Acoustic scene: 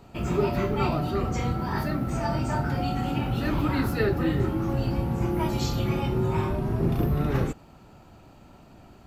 subway